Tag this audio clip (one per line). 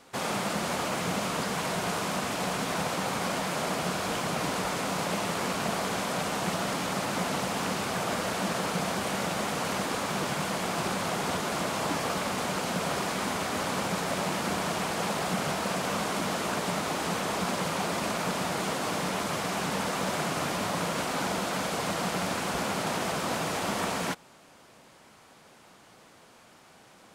Ambience
Background
Creek
Dam
Flow
Mortar
Nature
River
Splash
Stream
Water
Waterfall